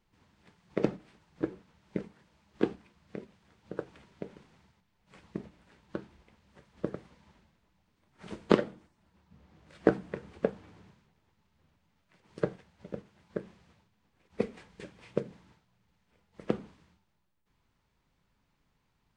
quick steps on wooden floor
steps, tap, wood